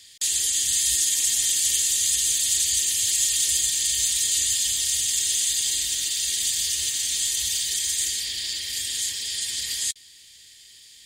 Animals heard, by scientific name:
Aleeta curvicosta